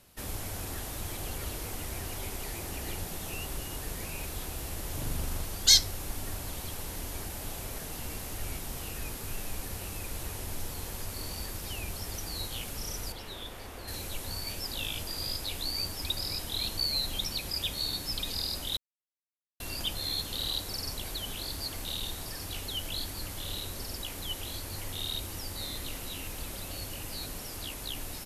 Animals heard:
Eurasian Skylark, Hawaii Amakihi, Red-billed Leiothrix